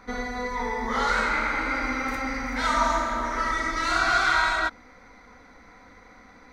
21 man praying ( Istanbul )
Istanbul recording of a prayer . There is a man close to me it was crying . Very emotional recording. It was done with dat sony pocket one and home made binaural microphones.
cry, field, istanbul, man, prayer, recording, temple